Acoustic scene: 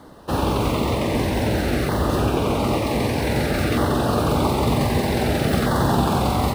residential area